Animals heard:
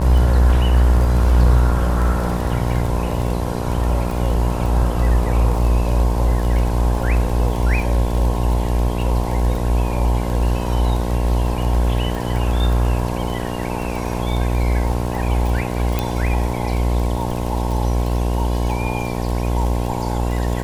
Ring-necked Dove, Slate-colored Boubou